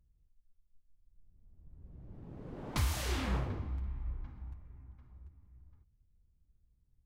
whoosh sci fi
Very usefull sample for transition within two parts. To bring the chorus for example. It sounds a bit electric with an sound effect made with synth.
I use it all the time hehe.
Made with : white noise filtered, drum layering, big plate reverb...
Tip : It was not very processed in order to make your own process like sidechain on reverb tail, envelope....etc